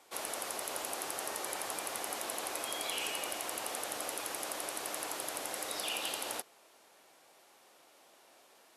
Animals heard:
Red-eyed Vireo, Wood Thrush